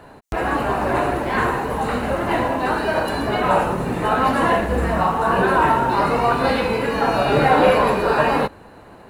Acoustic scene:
cafe